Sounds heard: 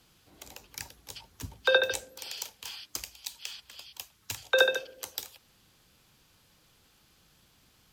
keyboard typing, phone ringing